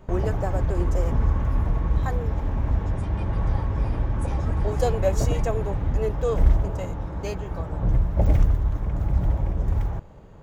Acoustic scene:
car